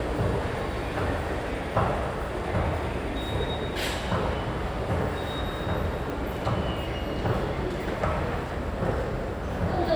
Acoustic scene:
subway station